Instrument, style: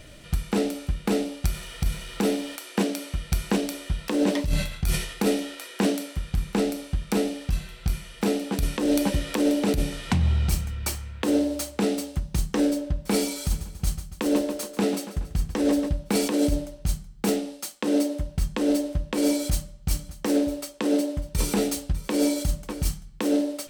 drum kit, funk